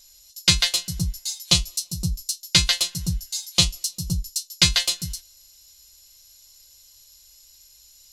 swinging drum loop made with Apple's flanger, matrix reverb and dynamics processors. made with Linplug RMIV in Logic 2003. Used by ADF on 'Hope' from the Tank Album. 2005